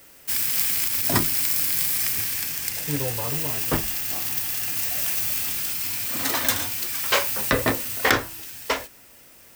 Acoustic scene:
kitchen